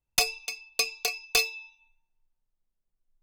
Multiple hits of a object against a metal drink bottle
bottle, ding, dong, metal, tink